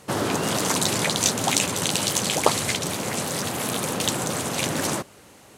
at dawn, storm is over but there is still some wind and water keeps falling from the roof and splashing. Birds start to sing timidly. Recorded near Hali (Austurland, Iceland) using Shure WL183, FEL preamp and Edirol R09 recorder
ambiance, birds, dawn, field-recording, iceland, nature, rain, storm, wind